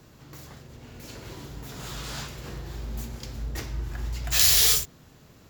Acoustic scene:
restroom